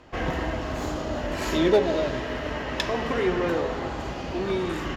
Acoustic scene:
crowded indoor